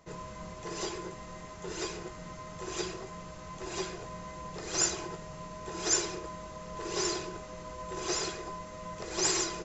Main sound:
slide rail